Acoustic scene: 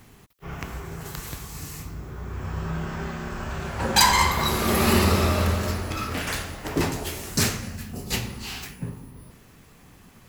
elevator